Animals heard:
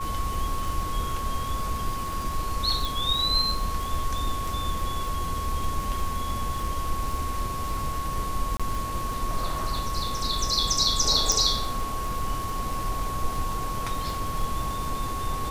Eastern Wood pewee, Ovenbird, Unknown